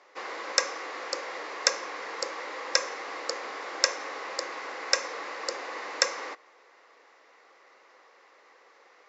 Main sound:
valve